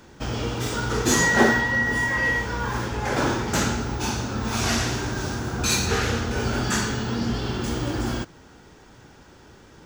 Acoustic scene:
cafe